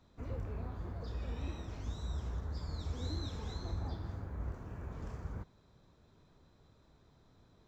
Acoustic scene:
park